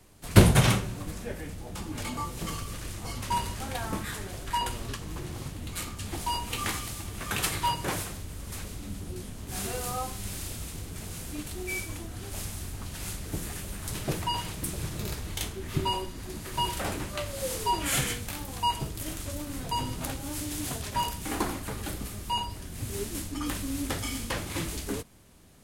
Supermarket inside
This sound was recorded inside a supermarket, next to the cashbox. The environment includes the sounds of people working and people buying.
footsteps, cashbox, bags, people, voices